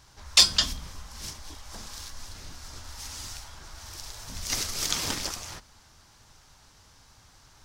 Cows muching
Cows munching on hay in head locks
chewing, hay